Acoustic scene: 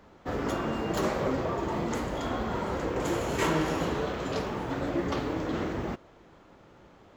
crowded indoor